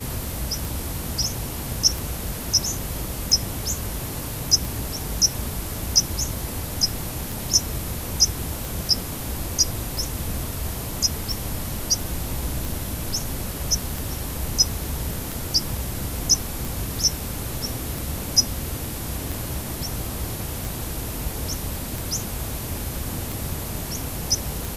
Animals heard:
White-crowned Sparrow